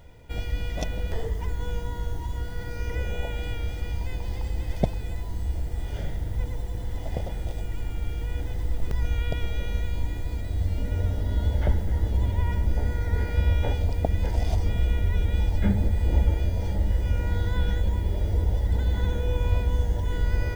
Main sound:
mosquito